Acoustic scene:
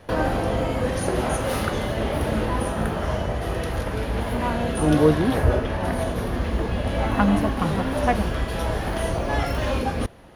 crowded indoor